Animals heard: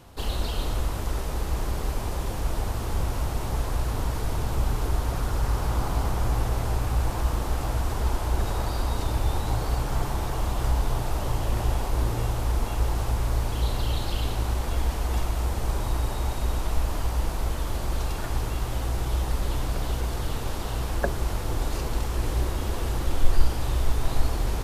Eastern Wood pewee, Mourning Warbler, Ovenbird, White-throated Sparrow